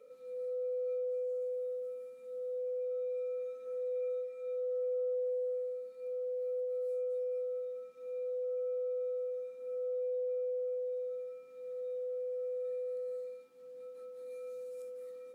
Aud 8” crystal bowl
8” crystal bowl tap
bowl, crystal, tap